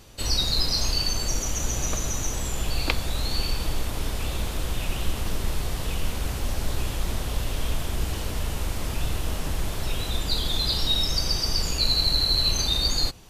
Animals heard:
Eastern Wood pewee, Winter Wren